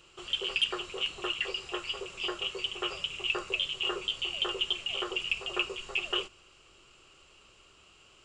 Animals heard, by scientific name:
Boana bischoffi, Boana faber, Dendropsophus minutus, Elachistocleis bicolor, Physalaemus cuvieri, Sphaenorhynchus surdus